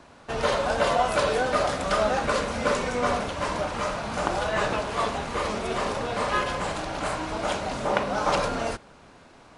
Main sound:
shout